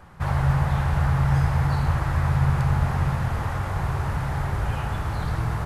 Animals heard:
unidentified bird